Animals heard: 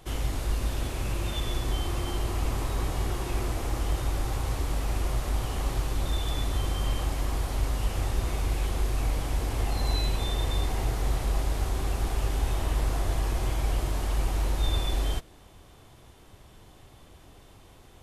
Black-capped Chickadee